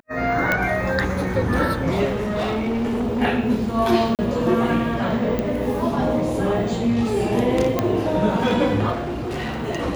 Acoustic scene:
cafe